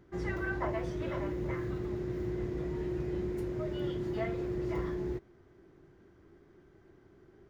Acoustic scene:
subway